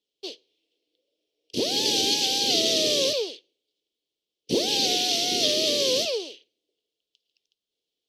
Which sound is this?
Hempstead Ata Hemel st24le straight die grinder grinding wood four times.